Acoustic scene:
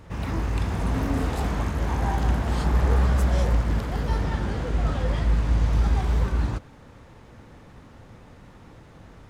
residential area